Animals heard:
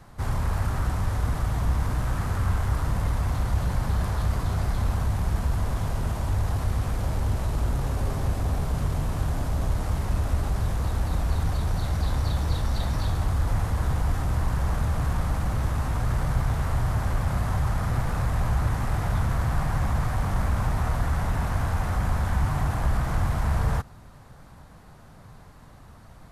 Ovenbird